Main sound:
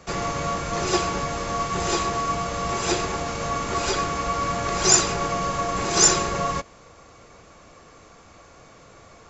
slide rail